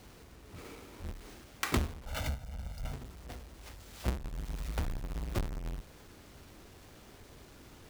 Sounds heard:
footsteps, window open close